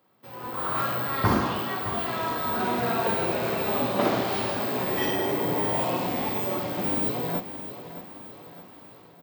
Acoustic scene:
cafe